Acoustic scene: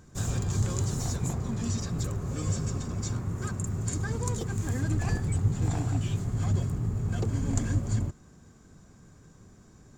car